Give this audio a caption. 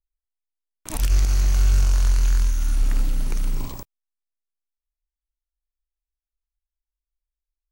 Toy Elephant
A vibrating toy with a deep bass hum. Recorded with M-Audio Microtrak II.
toy, unusual, vibrating, vibration